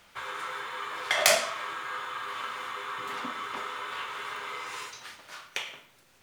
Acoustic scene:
restroom